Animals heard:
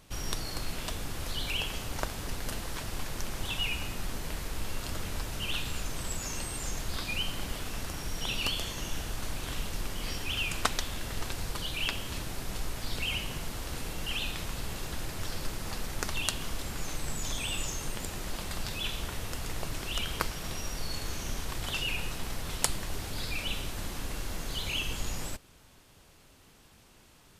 Black-throated Green Warbler, Blackburnian Warbler, Red-eyed Vireo